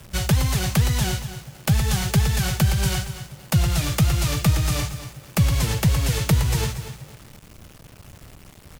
ldrave music theme